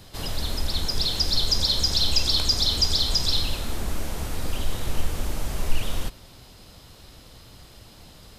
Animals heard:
Ovenbird, Red-eyed Vireo